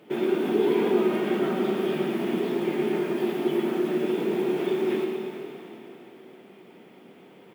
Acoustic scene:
park